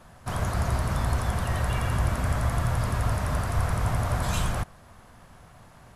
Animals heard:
Common Grackle